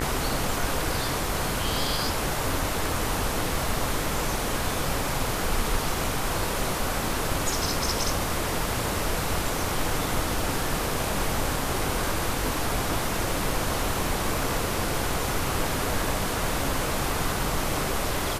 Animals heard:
Mountain Chickadee, Warbling Vireo